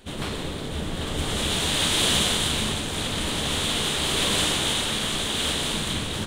Rainstorm against windows
A rainstorm battering against the windows and roof of a conservatory with water dripping from a leak in the roof.
Recorded on a ZOOM H4n
Conservatory, Dripping, Glass, House, Rain, Storm, Weather, Window